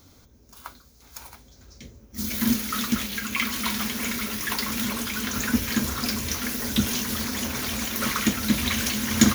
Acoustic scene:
kitchen